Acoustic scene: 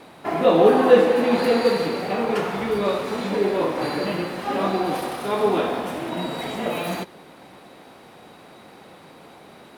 subway station